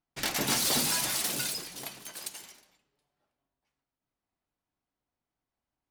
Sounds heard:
shatter, glass